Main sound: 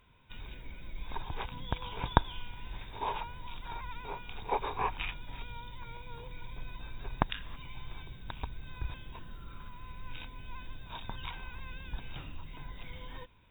mosquito